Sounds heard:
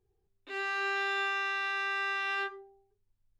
bowed string instrument, musical instrument, music